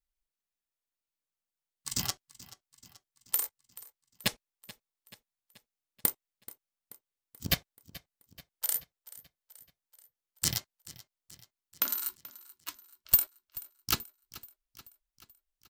Münzen - Münze legen und aufheben, Steinboden
Putting down a coin onto a stone floor, picking up a coin from a stone floor
putting-down, picking-up, coin, field-recording, floor